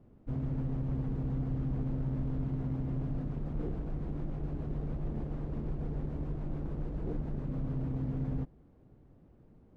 pre-recorded organ sounds run through a SABA television at high volume; recorded with peak and processed in Ableton Live
noise, organ, buzz, peak, flutter, distorted